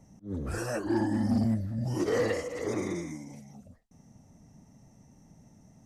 A powerful low pitched voice sound effect useful for large creatures, such as orcs, to make your game a more immersive experience. The sound is great for attacking, idling, dying, screaming brutes, who are standing in your way of justice.
male, monster, deep, brute, Talk, voice, RPG, game, troll, videogame, Speak, vocal, videogames, gamedeveloping, sfx, Voices, indiedev, indiegamedev, arcade, fantasy, low-pitch, games, Orc, gamedev, gaming